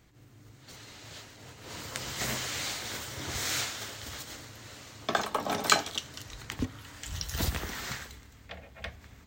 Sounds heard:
door open close, keychain